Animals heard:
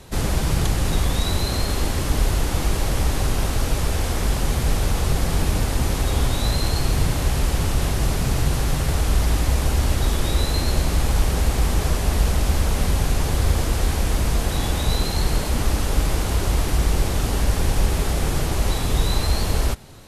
Eastern Wood-Pewee